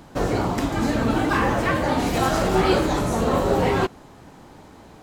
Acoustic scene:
crowded indoor